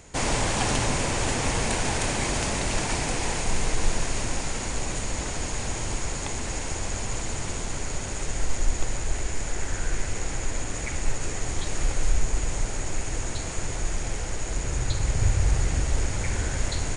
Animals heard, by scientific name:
Dendropsophus minutus, Pithecopus azureus